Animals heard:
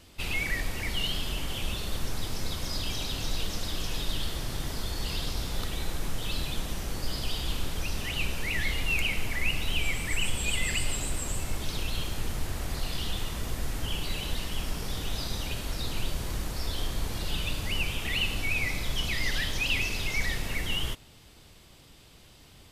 Black-and-white Warbler, Black-throated Green Warbler, Ovenbird, Red-eyed Vireo, Rose-breasted Grosbeak